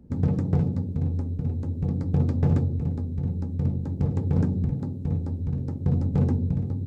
drum fragments music composition toolbox
fragments, composition, drum, music, toolbox